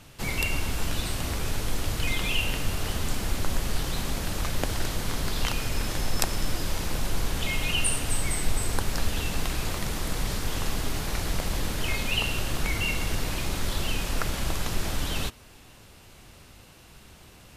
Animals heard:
American Robin, Black-throated Green Warbler, Red-eyed Vireo, Unknown